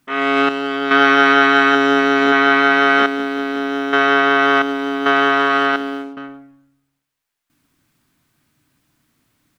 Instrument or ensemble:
viola